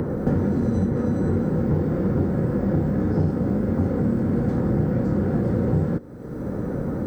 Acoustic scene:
subway